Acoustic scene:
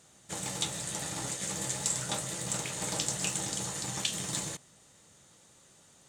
kitchen